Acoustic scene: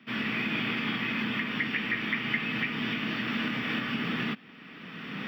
park